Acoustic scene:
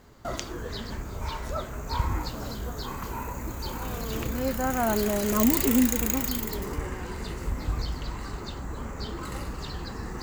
park